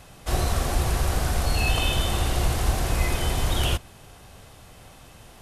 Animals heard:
Scarlet Tanager, Wood Thrush